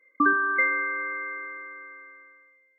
Correct Menu Game Android
win, lose, timer, gui, click, achievement, buttons, mute, end, uix, clicks, menu, correct, ui, sfx, event, bleep, blip, button, puzzle, bloop, application, game, beep, startup